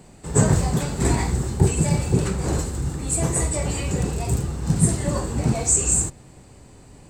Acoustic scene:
subway